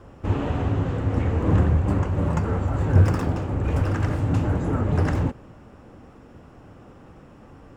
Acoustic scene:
bus